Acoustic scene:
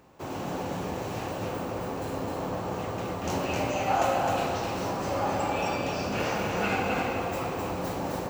subway station